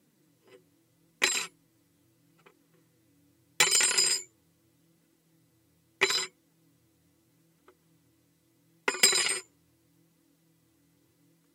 spoon drop1
A teaspoon drops onto a wooden counter top. Several takes.
hit, spoon